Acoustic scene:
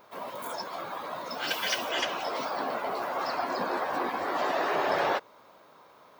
park